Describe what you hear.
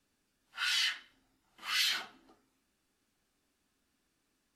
Metal on Metal sliding movement